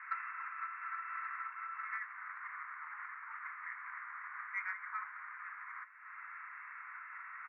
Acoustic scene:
subway